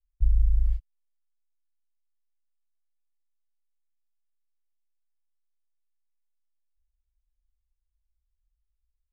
Hand On Metal 1
A hand slapping against a piece of metal.
metal, hand, ring